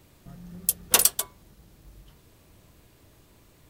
Tv 100Hz off
100hz, off, tv